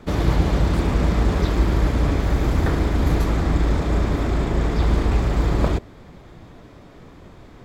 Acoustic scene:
residential area